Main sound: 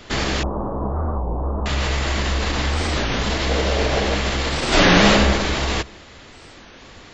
fan